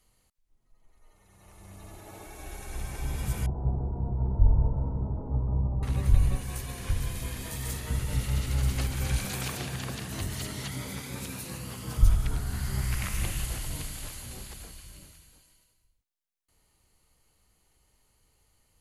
Have You Ever Teleported?
The meat of this sound is actually my truck horn, believe it or not. I Paulstretched (an effect in Audacity) the sound of my truck horn, lowered the noise, and added some reversed coins bouncing around in each stereo ear to make this sound.
space, portal, science, sound, teleport